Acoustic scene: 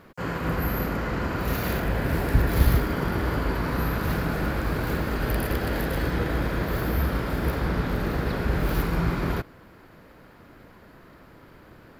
street